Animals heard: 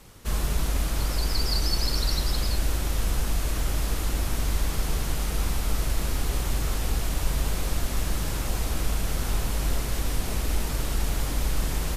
Yellow-rumped Warbler